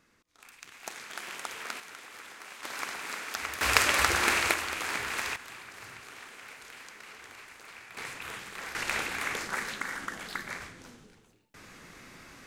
220625-08 FR Applause
Applause in a medium sized theatre / concert hall (8th file).
Sample extracted from the video of the last biennial show held by the school in which my daughter is learning ballet.
Fade in/out applied in Audacity.